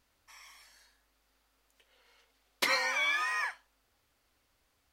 Whiny cough 2
cough, 2, Whiny